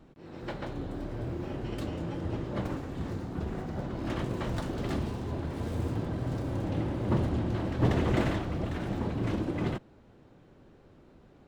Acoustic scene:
bus